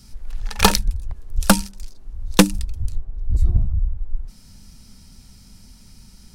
A plastic bottle is hit against a rock.